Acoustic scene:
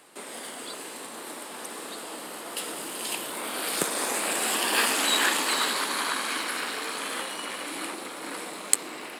residential area